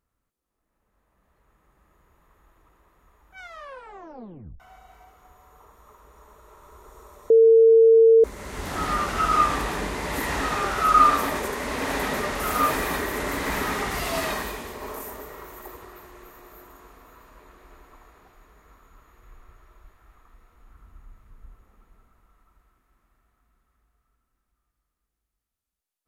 Super city express train "Pendolino"
mikro 2xRODE MT-5, XY stereo, M-Audiou card-recorder